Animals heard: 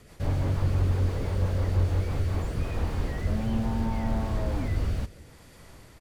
Yellow-backed Oriole